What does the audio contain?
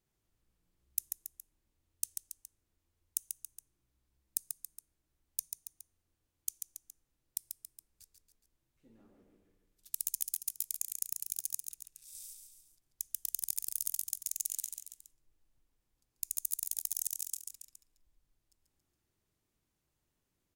wind up toy
Winding up (very slowly at first) a small toy, then it goes. Recorded with AT4021s into a Modified Marantz PMD661.
click, drone